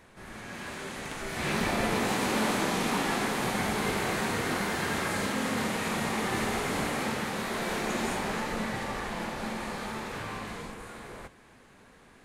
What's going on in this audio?
Japan Matsudo Pachinko Doors Open Short 2
I recorded the sound of several pachinko parlors (vertical pinball machines, for recreation and gambling), in Matsudo, Chiba, east of Tokyo. Late October 2016. Most samples recorded from outdoors, so you can hear the chaotic cacophony of game sounds when the doors open.
Computer, Chiba, Stereo, Doors, Japanese, Urban, Casino, Game, Sliding-Doors, Gambling, Pachinko, Cacophonic, City, Noise